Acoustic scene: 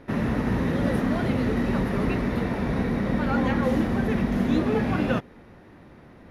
subway station